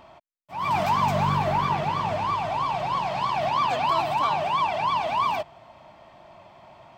Ambulance siren
Ambulance, danger, emergency, siren